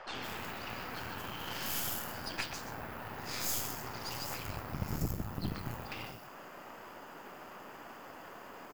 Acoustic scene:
street